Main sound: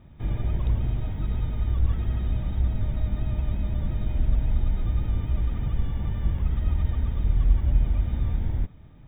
mosquito